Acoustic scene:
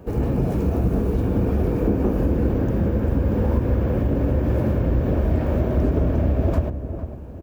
subway